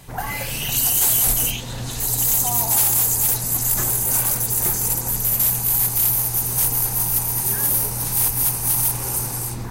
Coho - Milk Steamer
This is a recording of the milk steamer/frother at the Coho at Stanford. I recorded this with a Roland Edirol.
aip09, cafe, coffee, froth, frother, latte, liquid, milk-steamer